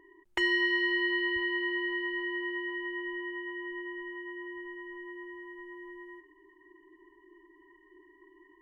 Pentatonic Bowl #2
Pack Contains:
Two 'drones' on a 11 inch diameter etched G2 pitch Himalayan bowl; a shorter drone on the bass and a longer drone with both bass and first overtone. Droning done by myself in my home.
Also contains pitch samples of a 5 bowl pentatonic scale singing bowl set of old 'cup' thado bowls, assembled by myself. Each sample contains both a struck note and a droned note. Some bowls have more than one sample for no particular reason. All performed by myself.
antique, brass, himalayan, meditation, meditative, pentatonic, percussion, relaxation, relaxing, scale, singing-bowl